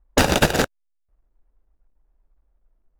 Selfmade record sounds @ Home and edit with WaveLab6